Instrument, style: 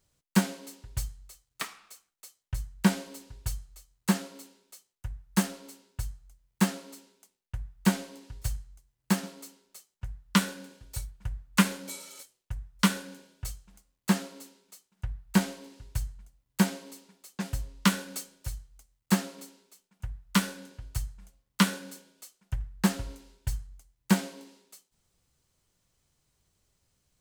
drum kit, soul